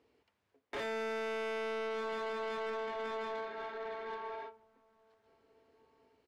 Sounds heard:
bowed string instrument, musical instrument, music